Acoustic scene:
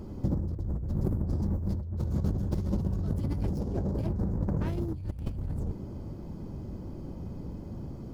car